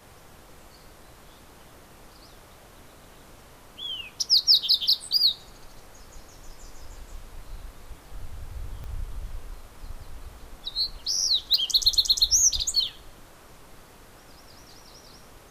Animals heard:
Fox Sparrow, MacGillivray's Warbler, Wilson's Warbler